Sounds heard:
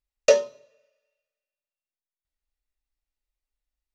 cowbell, bell